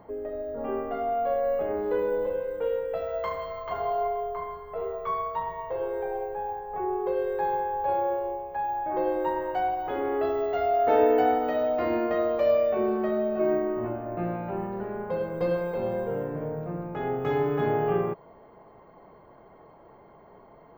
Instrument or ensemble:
solo piano